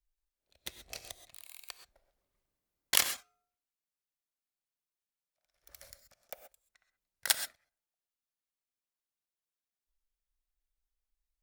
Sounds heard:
camera, mechanisms